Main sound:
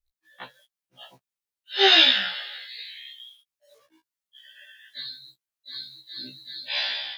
sigh